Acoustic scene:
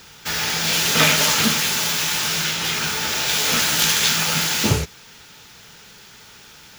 restroom